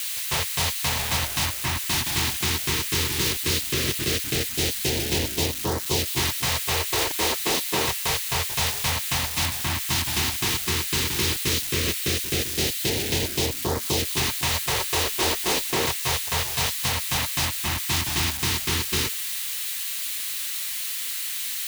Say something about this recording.
Aggressive sweep synth loop mod.2
Argessive sweep synth loop with more processing
source file: